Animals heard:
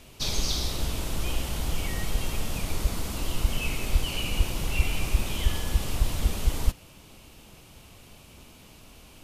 American Robin, Ovenbird, Ruffed Grouse, Wood Thrush